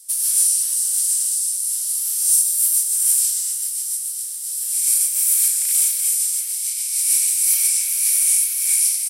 Snake Pit
I needed the sound of snakes hissing angry on the head of a "Medusa" in a Helloween-Radioplay - so here they are :) Recorded with Beringer B10, ESI Maya and Adobe Audition, done some processing (EQ, light chorus) - the Sound is loopable!
Voice, Snakes, Snakepit